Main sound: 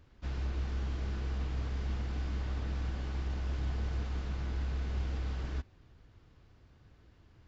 fan